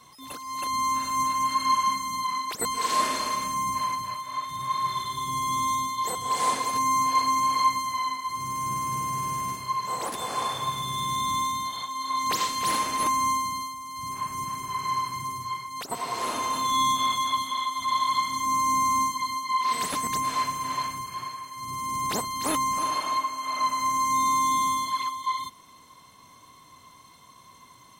starObject ToneSplendur
Careless asteroid whispers in the dark (of space).
sound-design, experimental, sfx, sci-fi, atonal, space, abstract, resonant, synth, fx, effect, sound-effect